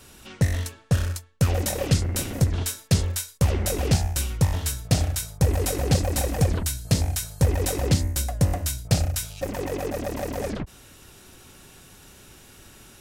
A beat that contains vocal-like formants.